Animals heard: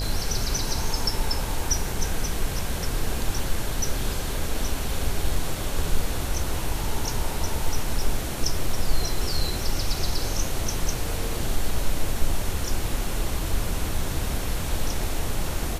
Black-throated Blue Warbler, Unknown